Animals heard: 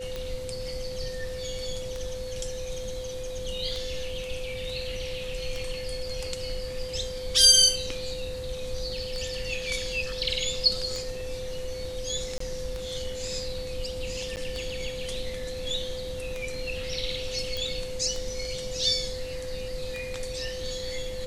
Apapane, Chinese Hwamei, Hawaii Amakihi, Hawaii Creeper, Iiwi, Warbling White-eye